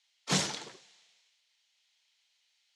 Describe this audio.
Hit Swing Sword Small 3
Small Sword hit/swing effect